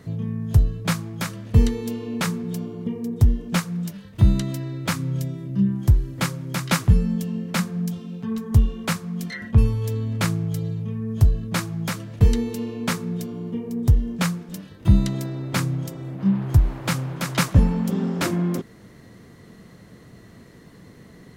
Happy Commercial Music
beat, feelgood, cheerful, rhythmic, music, acoustic-guitar, bright, happy, groovy, garbage, loop, guitar, playful, loops, drum-loop, beats